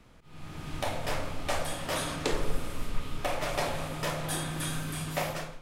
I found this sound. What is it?
Crane, Noises 01
An active crane that carries heavy objects, workers are pushing buttons and making all kinds of sounds and noises.
This sound can for example be used in real-time strategy games, for example when the player is clicking on a building/construction - you name it!
/MATRIXXX
area, builders, construction, crane, field, fields, machine, noise, noises, object, objects, work, workers, work-field